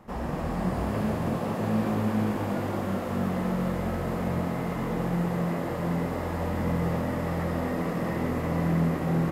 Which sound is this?
Train waiting
The recording starts with the sound of a diesel train wiating on a distant platform. The train then moves off. You can then hear people walking, voices and other noises on the station.
Recorded Sep 2011 at Slough train station, UK with a Zoom H1 using the built in microphones.
train-station, stopped, train, diesel, diesel-train, Slough, moving-off, ambience